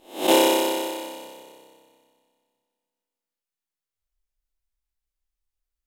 Blips Trails: C2 note, random short blip sounds with short tails from Massive. Sampled into Ableton as instant attacks and then decay immediately with a bit of reverb to smooth out the sound, compression using PSP Compressor2 and PSP Warmer. Random parameters, and very little other effects used. Crazy sounds is what I do.